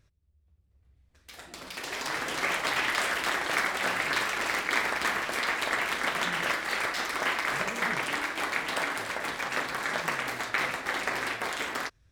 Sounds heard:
applause, human group actions